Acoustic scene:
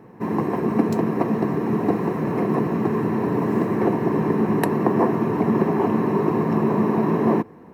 car